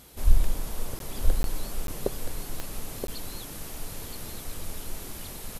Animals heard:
Eurasian Skylark